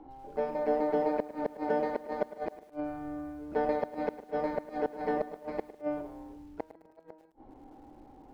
Embellishments on Tar - Left most string pair
Tar is a long-necked, waisted string instrument, important to music traditions across several countries like Iran, Afghanistan, Armenia, Georgia, Republic of Azerbaijan, Turkey and other areas near the Caucasus region. This recording features tar played by Turkish musician Emre Eryılmaz.
He shows a common embellishment played in tar. With each stroke he bends/unbends the string such that the two consecutive pitches are a semitone distant. The stroke and the bending/unbending occurs simultaneously hence the pitch changes gradually rather than discretely. In this recording, Emre plays the left most string pair.
music, embellishments, tar, compmusic, turkey, makam